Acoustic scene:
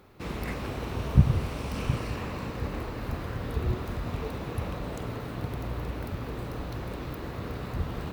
residential area